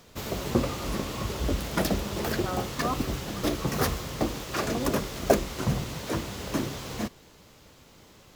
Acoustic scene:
park